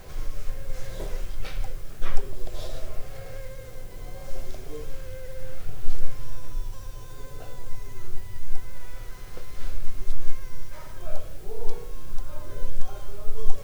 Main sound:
mosquito